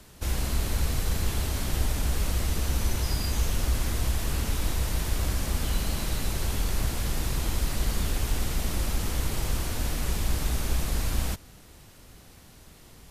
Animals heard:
Black-throated Green Warbler, Winter Wren